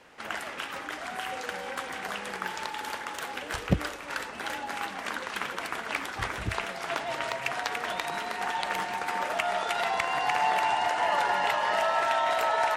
telethon cheering2m57s060213
At the close of the children's hospital telethon immediately after it was announced that more than $4 million had been raised, people on the phone banks started cheering, this as the closing credits were being run on the TV screen. This is non-descript cheering, my recording in a public setting having been invited as a journalist to be there to report for broadcast. This is the raw sound, including a few noices when my microphone got tapped. Edit, process to your hearts desire.
Petersburg-Florida, St, cheering, children